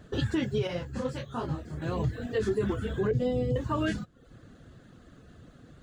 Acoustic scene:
cafe